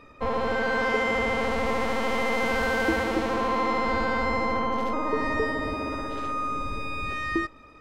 Cloudlab 200t V1.2 (Buchla Software Emulation) » 0009 Mix-16
Cloudlab-200t-V1.2 for Reaktor-6 is a software emulation of the Buchla-200-and-200e-modular-system.